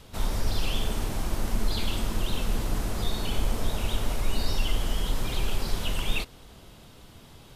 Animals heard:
Black-capped Chickadee, Black-throated Blue Warbler, Red-eyed Vireo, Scarlet Tanager